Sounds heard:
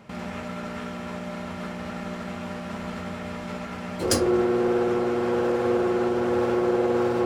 engine